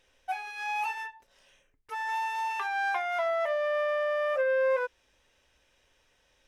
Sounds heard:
wind instrument and woodwind instrument, musical instrument, music